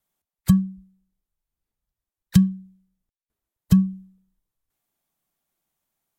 Suction sound of a corona beer bottle. Recorded with an NTG2 and H4N.